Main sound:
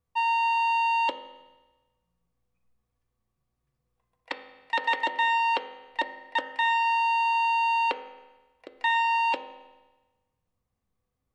beep or bleep